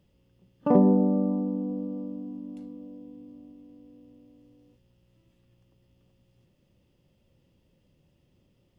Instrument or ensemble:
electric guitar